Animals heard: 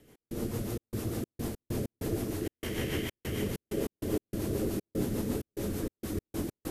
Clark's Nutcracker